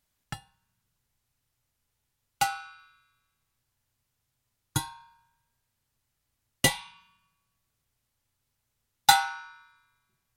Scissors hitting upside down stainless steel pot recorded from inside with laptop and USB microphone in the kitchen. Make percussive hits from it.
percussion, dangerous, kitchen, sounds, foley